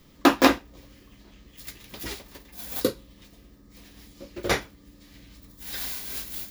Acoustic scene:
kitchen